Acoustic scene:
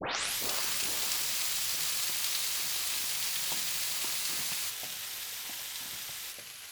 kitchen